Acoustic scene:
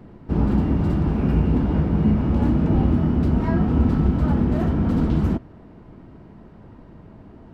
subway